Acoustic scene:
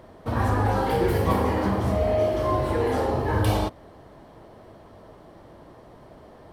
crowded indoor